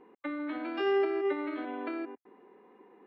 A country Type sound recorded by me on a piano recorded at 113bpm.
country, piano